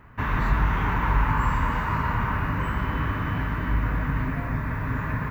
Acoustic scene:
street